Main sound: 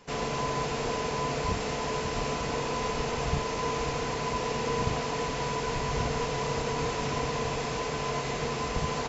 fan